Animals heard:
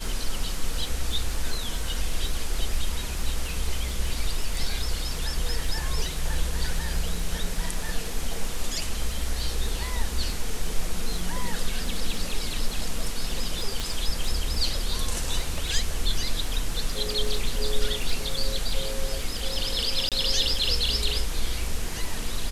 Chinese Hwamei, Hawaii Amakihi, House Finch